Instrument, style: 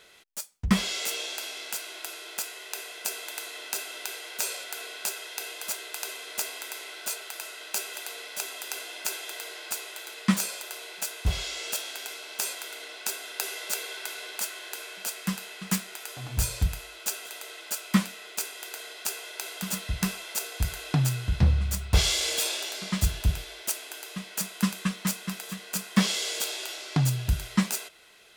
drum kit, jazz